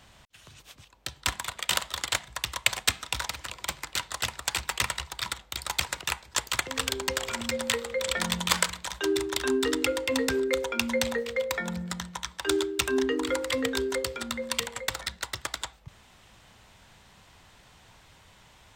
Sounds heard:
keyboard typing, phone ringing